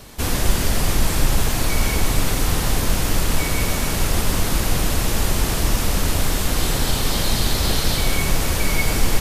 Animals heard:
Blue Jay, Ovenbird